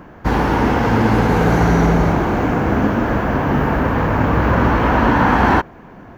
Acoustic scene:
street